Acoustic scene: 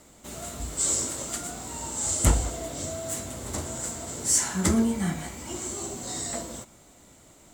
kitchen